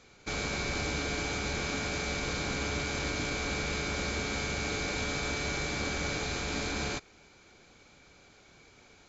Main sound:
pump